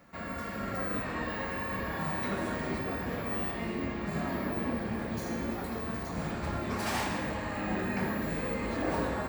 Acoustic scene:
cafe